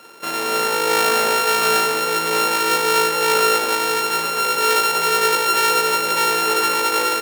Suspense Strings (Cinematic)
I created this track in GarageBand using cinematic strings (Violins).
The strings build up to some kind of reveal/climax. 18 seconds in length. Thanks.
Bulent Ozdemir